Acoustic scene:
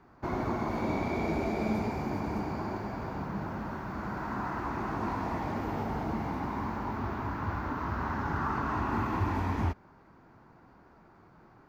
street